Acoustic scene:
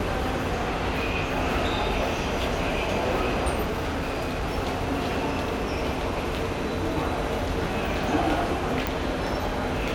subway station